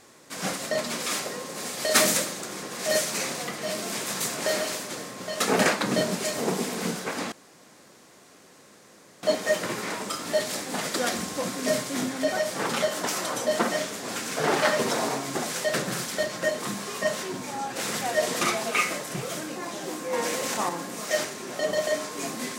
Beeps barcode reader 1
Beeps from several barcode readers in a supermarket which create a delay audio effect. Voices with Milton Keynes UK accents. Sound recorded in Milton Keynes (UK) with the Mini Capsule Microphone attached to an iPhone.
ambience, barcodes, beeps, field-recording, supermarket